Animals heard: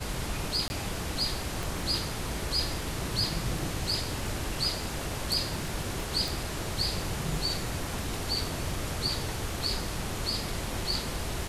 unidentified bird